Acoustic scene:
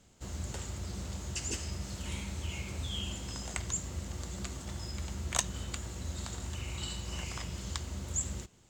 park